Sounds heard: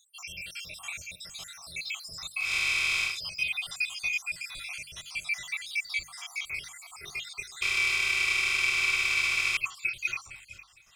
engine